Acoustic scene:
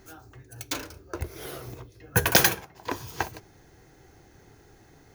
kitchen